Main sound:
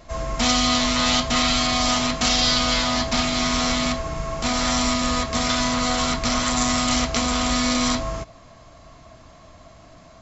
slide rail